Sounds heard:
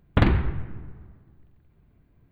boom, explosion